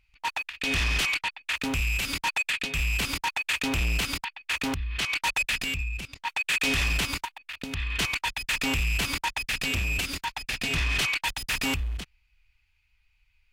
DestructoBreak2 LC 120bpm
breakbeat, distorted